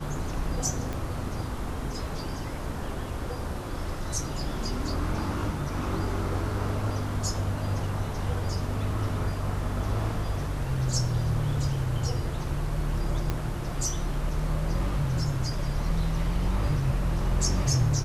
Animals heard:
Rufous-capped Warbler